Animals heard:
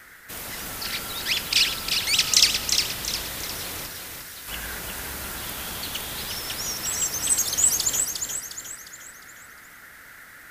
Mariqua Sunbird, White-browed Sparrow-Weaver